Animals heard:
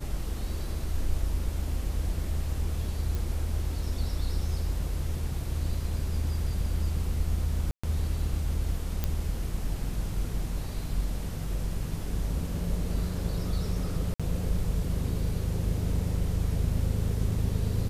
American Crow, Hermit Thrush, Magnolia Warbler, Yellow-rumped Warbler